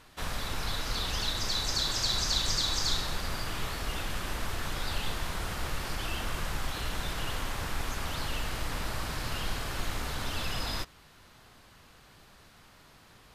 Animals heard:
Black-throated Green Warbler, Ovenbird, Red-eyed Vireo